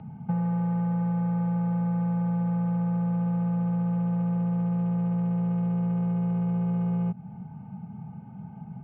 User name fmagrao's sound 80761__fmagrao__siren was stretched, put in a sampler and played at C3.
It is a modification of this
An earlier version of my modification can be found at
Thanks again to these users for providing the original samples.
Regards
Crusoe
danger, warning, drone, attack, siren, shrill, testing, air-raid, war